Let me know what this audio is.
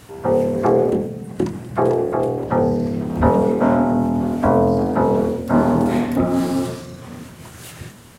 OM-FR-piano
Ecole Olivier Métra, Paris. Field recordings made within the school grounds. Someone plays the out of tune piano.
France, Paris, recordings, school